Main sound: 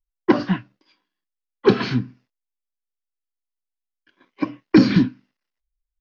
cough